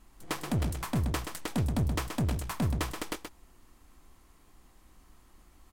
Hardbass
Hardstyle
Loops
140 BPM
140, BPM, Hardbass, Hardstyle, Loops